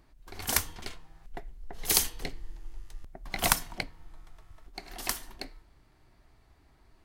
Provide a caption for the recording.
Toaster Start, A
Raw audio of starting a toaster recorded from four different perspectives.
An example of how you might credit is by putting this in the description/credits:
The sound was recorded using a "H1 Zoom V2 recorder" on 17th April 2016.
start, toast, toaster, up